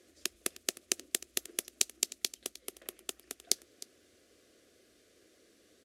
Here are the sounds recorded from various objects.
france, lapoterie, mysounds, rennes